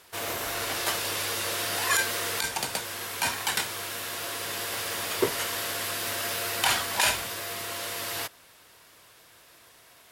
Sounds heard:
cutlery dishes, vacuum cleaner